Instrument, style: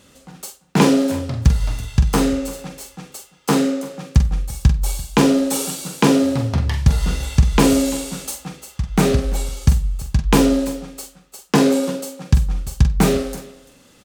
drum kit, rock